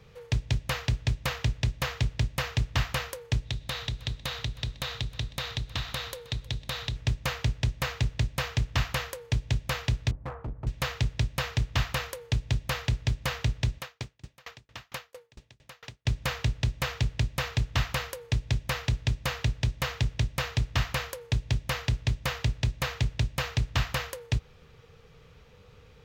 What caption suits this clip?
Dru Drumming 2 (original)
Rap, Jazz, HipHop